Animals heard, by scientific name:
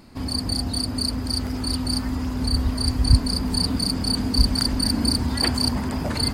Gryllus campestris